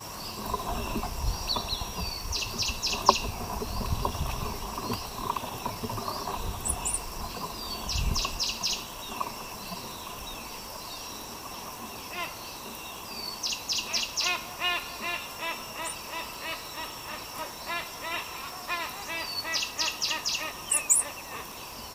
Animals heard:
Cinnamon Bracken-Warbler, Silvery-cheeked Hornbill, White-eyed Slaty-Flycatcher